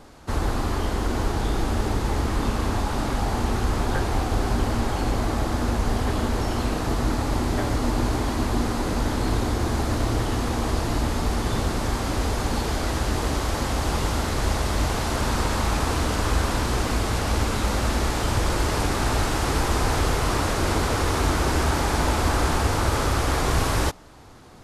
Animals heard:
Gray Catbird